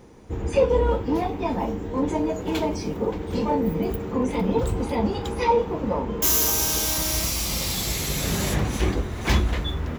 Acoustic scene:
bus